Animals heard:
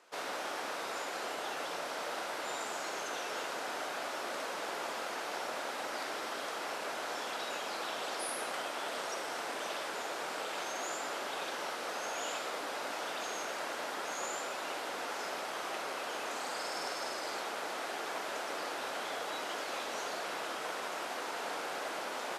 Buff-throated Saltator, Olivaceous Woodcreeper